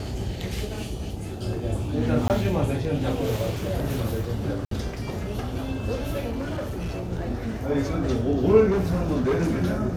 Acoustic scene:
crowded indoor